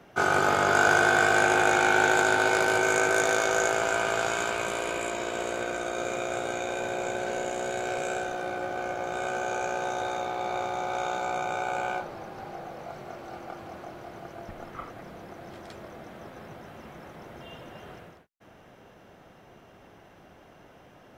Auto Rickshaw - Pass By
Bajaj Auto Rickshaw, Recorded on Tascam DR-100mk2, recorded by FVC students as a part of NID Sound Design workshop.
Richshaw, Rick, Auto, Autorickshaw, Ric, Tuk, India